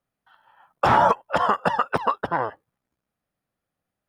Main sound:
cough